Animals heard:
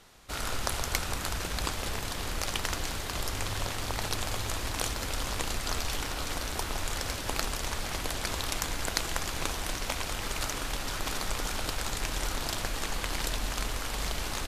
American Crow